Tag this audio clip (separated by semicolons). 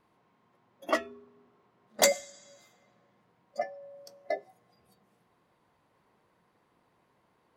plug; Charge; car; electric; cover